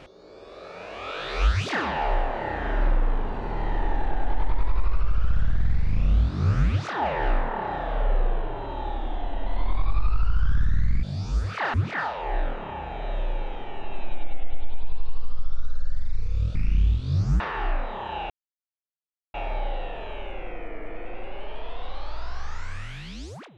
Alien Boomerang 01 Bassy
24_48-Some experimentation with various plugs produced this noise.
sound, drone, texture, experiment, synth, alien, design, bassy, synthesized